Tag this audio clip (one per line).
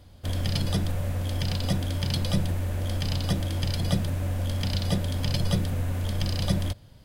ambient
effect
field-recording
sample
sound